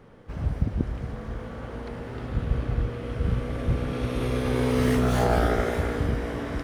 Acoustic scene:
street